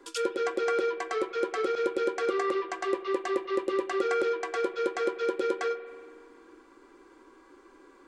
Pan flute and bongos festive melody.
bongos, festive, flute, melody, Pan